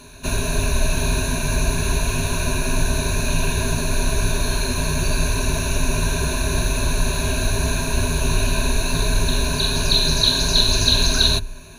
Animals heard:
American Crow, Ovenbird, Winter Wren